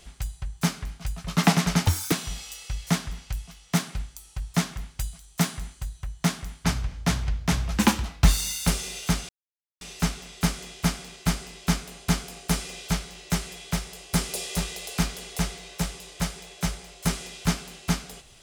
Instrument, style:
drum kit, rock